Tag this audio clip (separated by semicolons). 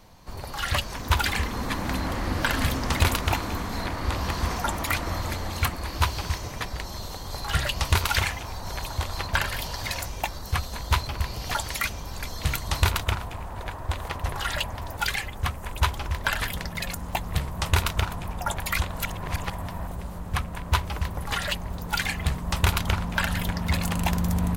wispelberg; belgium